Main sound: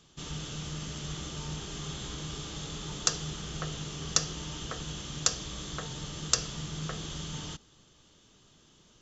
valve